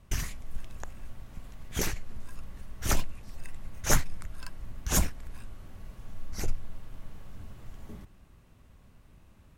Swoosh noises being made by dragging metal quickly across surfaces